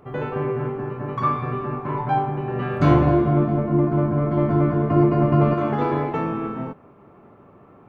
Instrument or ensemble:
solo piano